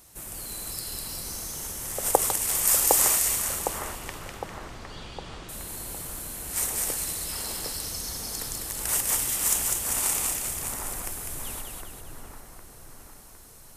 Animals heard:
Black-throated Blue Warbler, Eastern Wood pewee, Ovenbird, Red-eyed Vireo